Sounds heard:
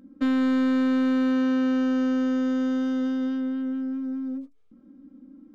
wind instrument and woodwind instrument, musical instrument, music